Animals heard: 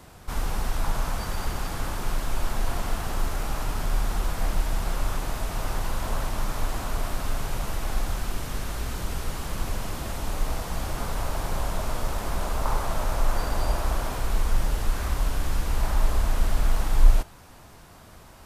Black-throated Green Warbler